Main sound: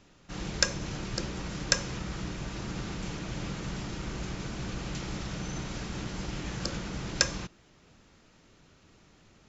valve